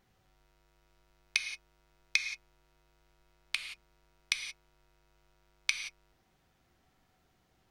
Claves (wooden blocks) played by me for a song in the studio.